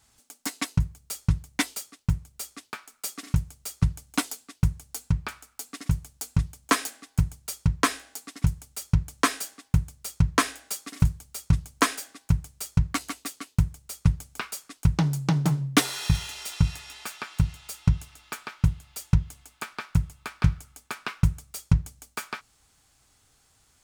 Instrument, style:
drum kit, afrobeat